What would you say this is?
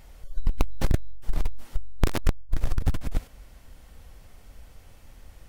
glitch and static type sounds from either moving the microphone roughly or some program ticking off my audacity
glitch, digital, static, electronic, noise